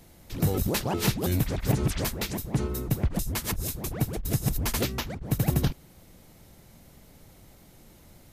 92bpm QLD-SKQQL Scratchin Like The Koala - 018
record-scratch, turntablism